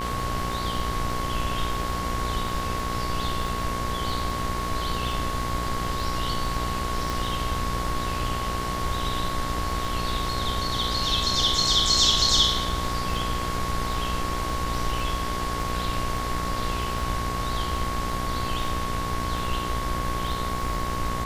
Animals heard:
Ovenbird, Red-eyed Vireo